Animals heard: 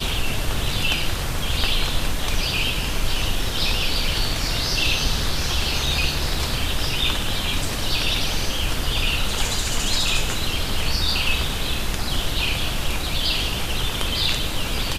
Black-throated Blue Warbler, Indigo Bunting, Red-eyed Vireo, Unknown Mammal